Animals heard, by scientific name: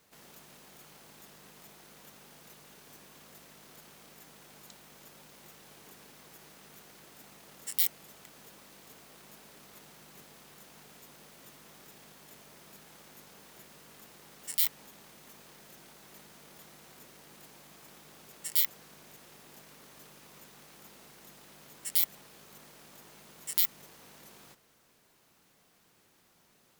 Incertana incerta